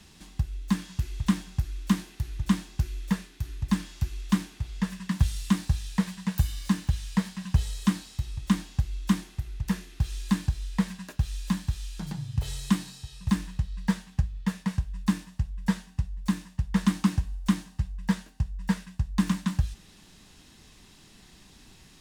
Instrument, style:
drum kit, rock